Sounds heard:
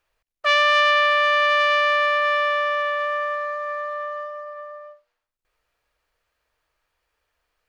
trumpet, brass instrument, musical instrument, music